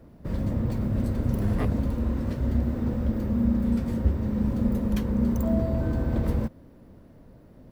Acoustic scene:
bus